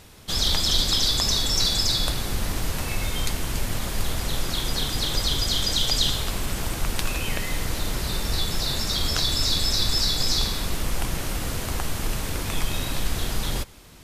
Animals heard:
Ovenbird, Wood Thrush